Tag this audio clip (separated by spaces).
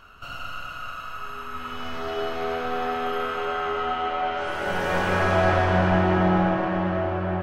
horror insects swarm creature thriller free creepy shining soundtrack monster